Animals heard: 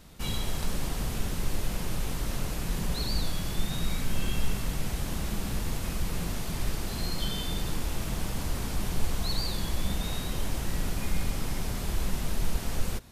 Eastern Wood pewee, Wood Thrush